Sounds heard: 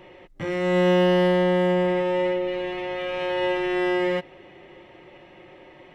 bowed string instrument, musical instrument, music